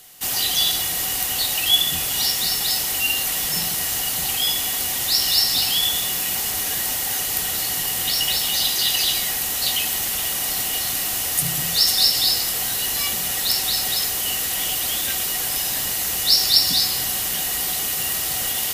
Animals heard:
African Pied Wagtail